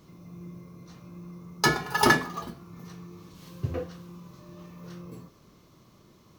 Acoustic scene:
kitchen